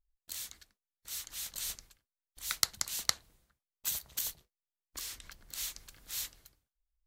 spray bottle for sunburn